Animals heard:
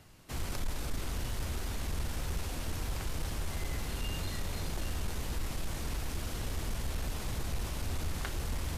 Hermit Thrush